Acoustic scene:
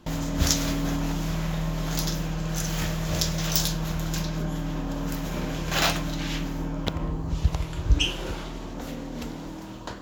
restroom